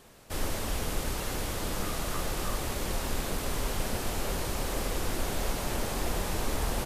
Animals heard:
Common Raven